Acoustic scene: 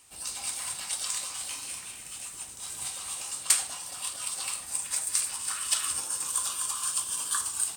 restroom